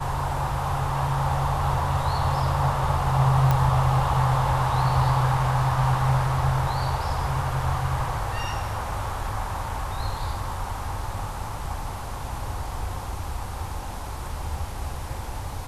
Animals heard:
Blue Jay, Eastern Phoebe